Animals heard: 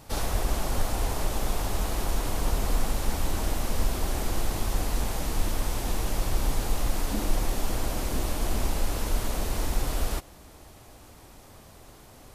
Ovenbird